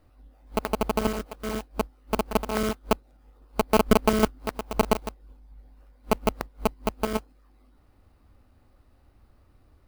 GSM Noise
My phone checking for e-mails over EDGE and irritating family members.
digital, communication, interference, speakers, noise, gsm